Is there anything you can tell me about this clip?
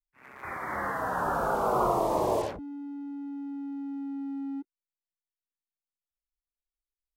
Attack Zound-227
Spacecraft landing on Pluto in 2300 A.C. This sound was created using the Waldorf Attack VSTi within Cubase SX.
electronic, soundeffect